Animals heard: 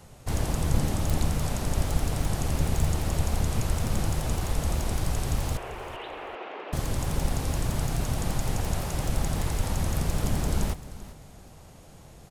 Red-eyed Vireo